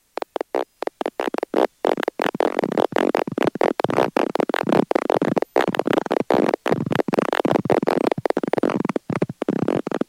bogo sort
Sound demonstration of the Slow Sort algorithm with an array of 100 components.